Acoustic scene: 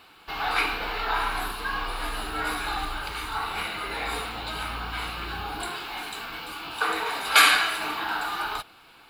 crowded indoor